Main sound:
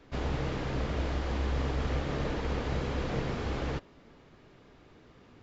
fan